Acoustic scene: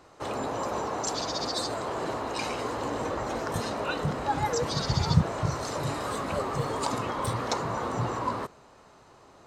park